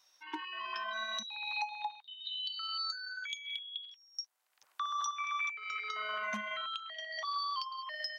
sci fi RING
Old-school computer working on oldschool spaceship. The sound can be also used as cell phone ring. The sound is made on Nord Lead Modular.